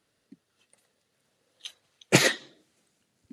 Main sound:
sneeze